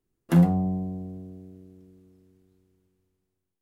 F#2 Guitar Acoustic Slide/Mediator
F#2 played on an acoustic guitar with a slide technique on the left hand and with a mediator for the right hand.
Recorded with a Zoom h2n
mediator, slide, oneshot, nylon-guitar, guitar, asp-course, single-notes, acoustic